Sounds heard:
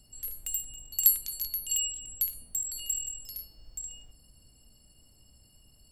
chime, bell